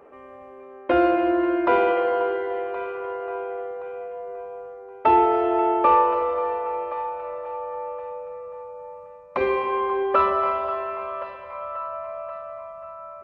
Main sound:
piano